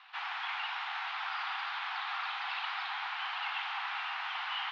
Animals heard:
American Robin, Ovenbird